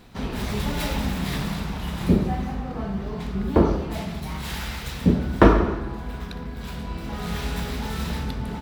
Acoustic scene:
restaurant